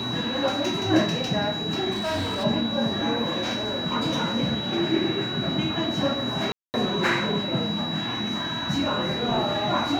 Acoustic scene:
crowded indoor